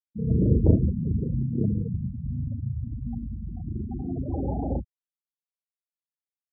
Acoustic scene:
street